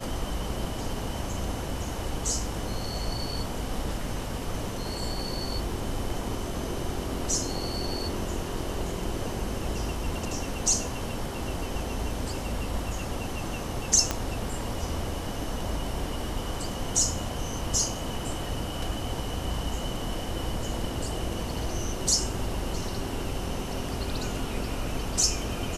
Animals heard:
Rufous-capped Warbler